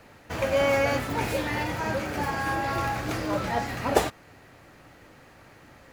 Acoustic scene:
crowded indoor